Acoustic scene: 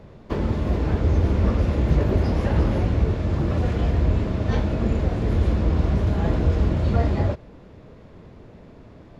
subway